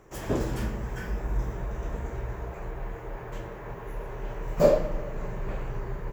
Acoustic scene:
elevator